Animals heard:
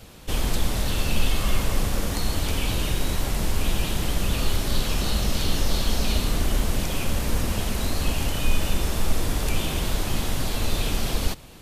Eastern Wood pewee, Ovenbird, Red-eyed Vireo, Wood Thrush